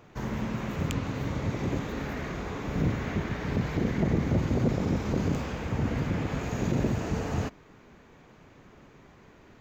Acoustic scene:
street